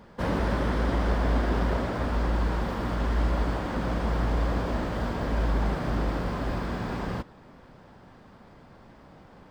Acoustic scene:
residential area